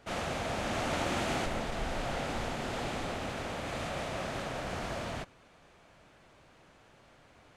Wind storm hitting the limestone rocks of a cliff near Grazalema (S Spain), a noise more dynamic that I thought at first. Note also the brave little bird that dares to sing in this unfriendly scenario. Pair of Shure WL183 with DIY windscreens, Fel preamp, and Edirol R09 recorder.